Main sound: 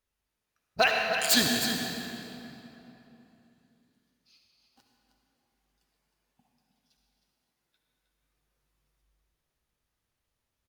sneeze